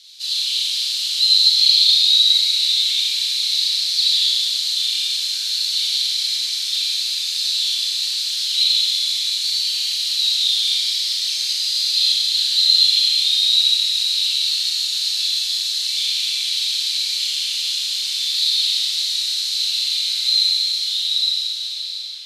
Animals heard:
Black-throated Green Warbler, Blue-headed Vireo, Eastern Wood pewee, Red-eyed Vireo, Tufted Titmouse